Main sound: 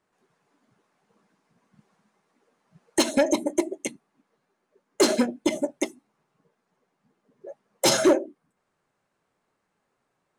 cough